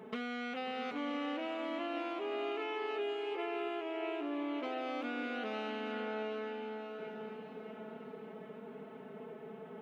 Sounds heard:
wind instrument and woodwind instrument, musical instrument, music